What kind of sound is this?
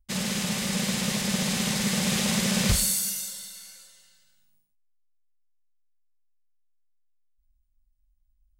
18 Long Drum Roll
A 60-second long drum roll, taken by Bobby Morganstein Productions. Take the plunge.
Sound ID is: 564206
Drum-Roll, drum, Bobby, 564206, drums, long, kick, 60-second, percussion, roll, snare, Morganstein